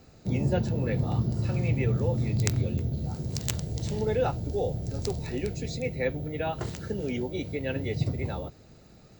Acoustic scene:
car